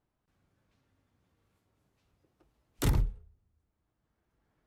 Closed the door at my home